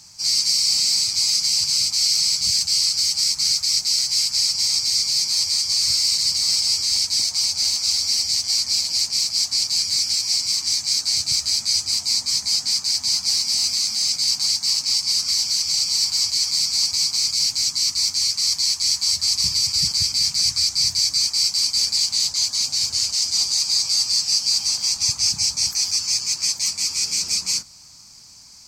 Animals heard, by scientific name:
Cicada orni